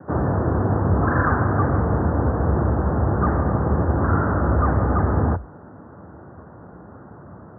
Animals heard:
Red-bellied Woodpecker